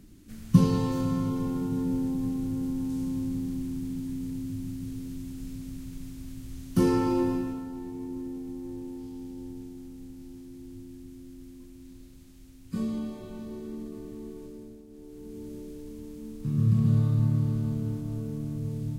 acoustic guitar in tunnel
Acoustic guitar, Drop-D tuning, recorded at end of unfinished tunnel in Stumphouse Mountain, Oconee County South Carolina. Listen for the water drops.
Tunnel is cut in granite. The mountain may have defeated the railroad butleft an incredible echo chamber, a 13 foot high, 12 foot wide natural reverb hall 1600 feet long!
Core Sound omni mini-mics, Sony RZ90 as preamp, Fostex FR2-LE. Apologies for the high noise floor. I plan to goback and record more with the NT4, other mics.